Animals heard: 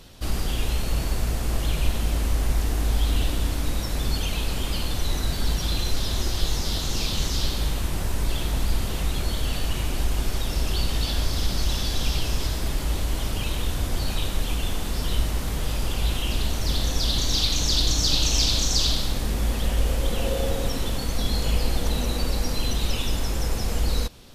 Eastern Wood pewee, Indigo Bunting, Ovenbird, Red-eyed Vireo, Winter Wren